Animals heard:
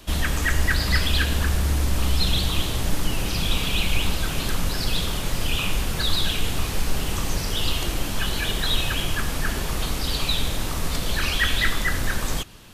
American Robin, Red-eyed Vireo